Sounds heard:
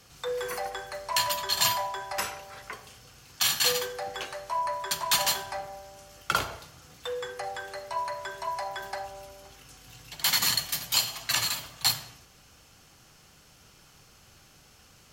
cutlery dishes, phone ringing, running water